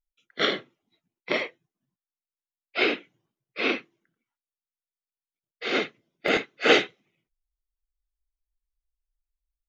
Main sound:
sniff